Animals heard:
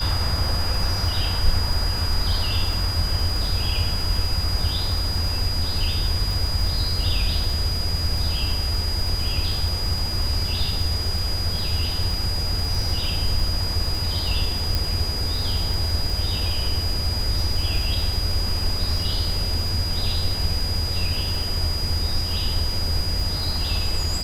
Black-and-white Warbler, Red-eyed Vireo